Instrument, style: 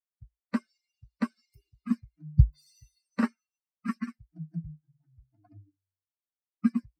drum kit, rock